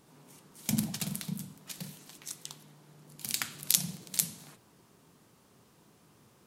onion rolling on counter and on wood table
food, onion, roll